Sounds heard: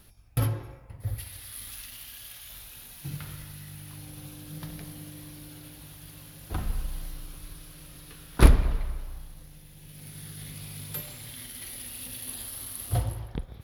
cutlery dishes, footsteps, microwave, running water, window open close